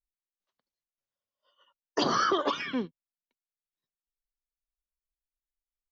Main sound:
cough